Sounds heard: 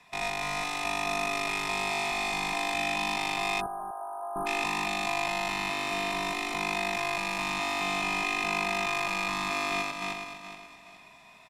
coffee machine